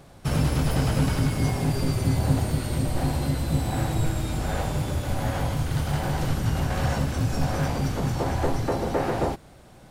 Just another washing machine. Sounds a little demolicious because I forgot a tablet with kitchen utensils on top. Recorded with Zoom H-4 (internal mics.) Recording distance app. 1 m. Edited in WaveLab, no reverb, litte eq.
noisy, kitchen-utensils, washing-machine